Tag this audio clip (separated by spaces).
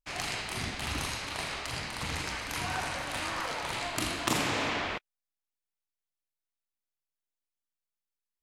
bang dance echo gym gymnasium synchronized-clapping tap tap-dance tap-dancing tapping thumping